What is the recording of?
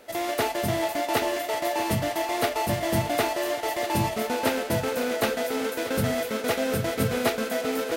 Electronic-symphony-synth-loop-112-bpm
electro, techno